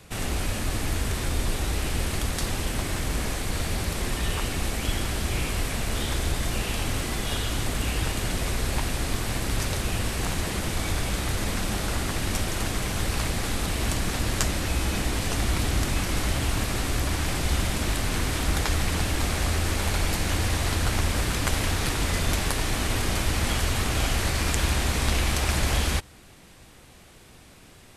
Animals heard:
Scarlet Tanager, Wood Thrush